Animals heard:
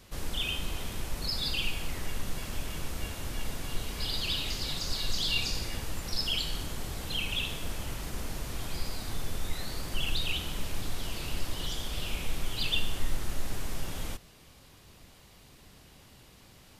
Blackburnian Warbler, Eastern Wood pewee, Ovenbird, Red-breasted Nuthatch, Red-eyed Vireo, Scarlet Tanager